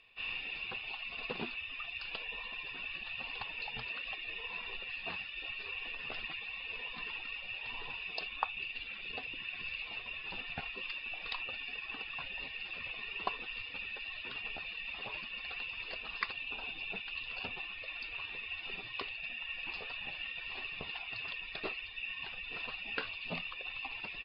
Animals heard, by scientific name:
Boana albopunctata